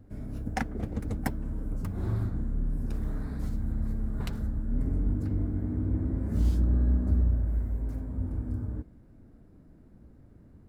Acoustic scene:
car